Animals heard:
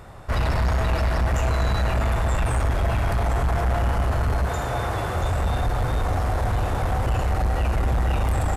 Black-capped Chickadee, Common Yellowthroat, Northern Cardinal, unidentified bird